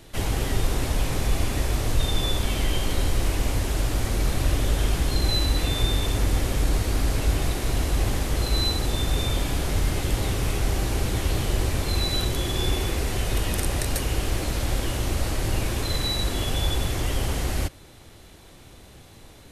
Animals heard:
Black-capped Chickadee